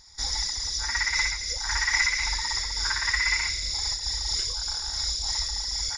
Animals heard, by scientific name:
Boana albopunctata